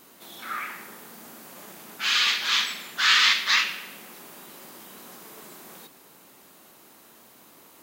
20151113 03.forest.jays
Harsh Jay callings and forest ambiance with many singing birds and buzzing insects. This sample was recorded right below the crown of Pinsapo de las Escaleretas monumental tree, at 1000 m above the sea on Sierra de las Nieves Natural Park (Ronda, S Spain) during an unusually warm autumn. Sennheiser MKH60 + MKH30 into Shure FP24 preamplifier, PCM M10 recorder. Decoded to Mid-side stereo with free Voxengo VST plugin.
ambiance, autumn, birds, field-recording, forest, garrulus-glandarius, insects, Jay, mountains, nature, south-spain